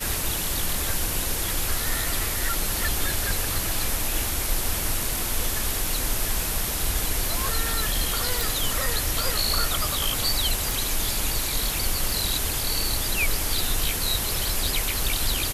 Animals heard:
Erckel's Francolin, Eurasian Skylark